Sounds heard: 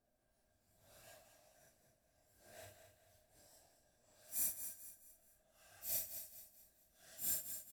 scissors, domestic sounds and home sounds